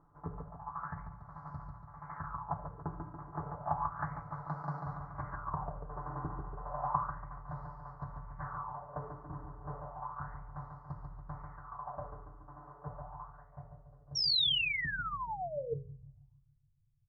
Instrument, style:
drum kit, jazz